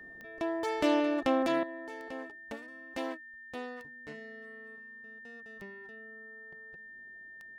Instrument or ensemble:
acoustic guitar